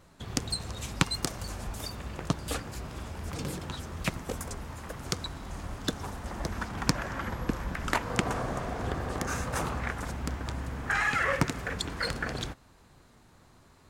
Skatepark & Basketball Area Soundscape
protools, atmosphere, field-recording, soundscape, Skatepark, basketball, ambience